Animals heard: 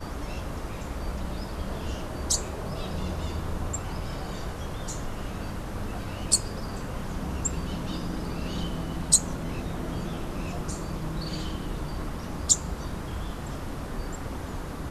Rufous-capped Warbler